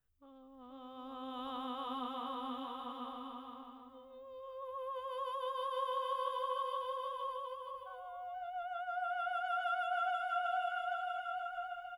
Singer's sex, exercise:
female, long tones